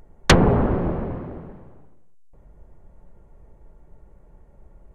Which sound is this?
This sound was created using Frequency Modulation techniques in Thor (a synth in the Reason DAW).